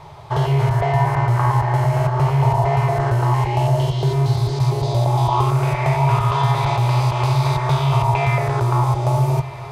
motion delay sound 2
sound crested in ableton with motion delay effect.
ableton, dance, delay, electronic, live, loop, motion, sound, techno